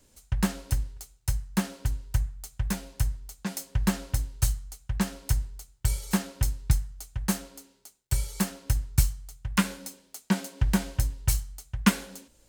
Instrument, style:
drum kit, rock